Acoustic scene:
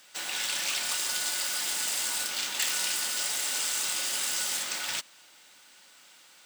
restroom